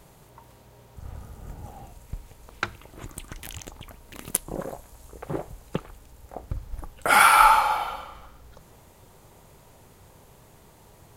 Opening Monster Mega Energy Drink (No Narration)
The sound of me opening a Monster Mega Energy Drink with no narration
Sound-Effects, Energy-Drinks, Soft-Drinks, Monster-Energy, Mega, Monster, Soda, Softdrink, Recorded